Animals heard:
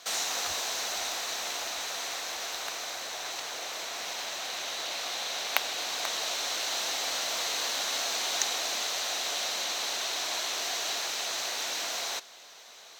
Ovenbird